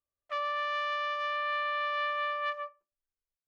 Part of the Good-sounds dataset of monophonic instrumental sounds.
single-note, sample, trumpet